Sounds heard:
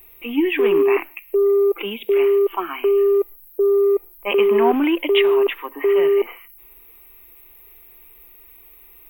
telephone, alarm